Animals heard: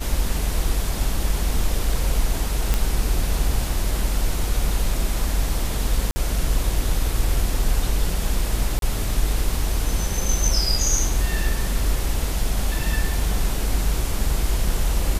Black-throated Green Warbler, Blue Jay